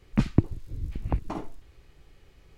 this sound is made using something in my kitchen, one way or another